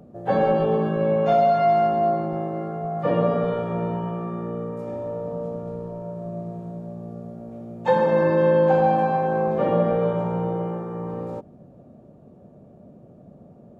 A piano improvisation